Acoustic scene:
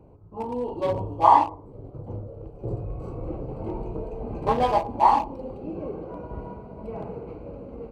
elevator